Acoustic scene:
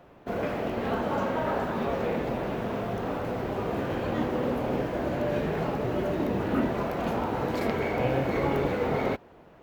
crowded indoor